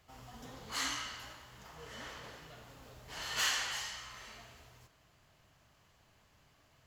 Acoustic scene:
restaurant